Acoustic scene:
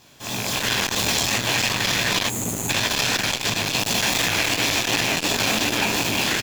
restroom